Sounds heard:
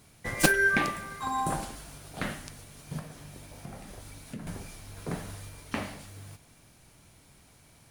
footsteps, phone ringing